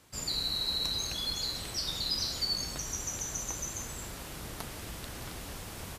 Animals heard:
Winter Wren